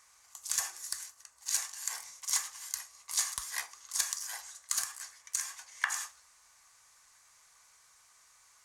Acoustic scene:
kitchen